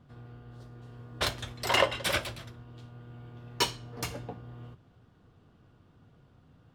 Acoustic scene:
kitchen